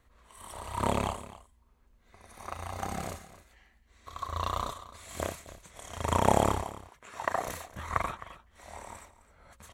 Velociraptor Snarls
velociraptor, snarl